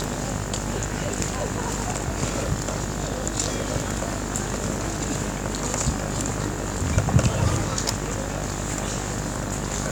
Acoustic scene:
park